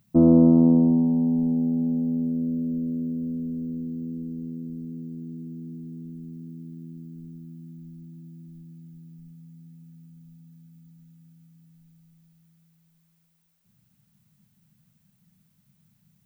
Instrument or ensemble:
folk harp